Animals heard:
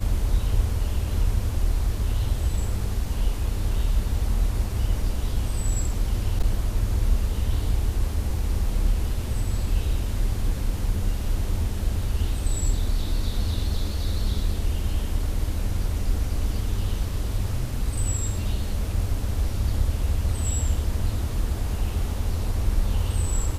American Goldfinch, Hermit Thrush, Ovenbird, Red-eyed Vireo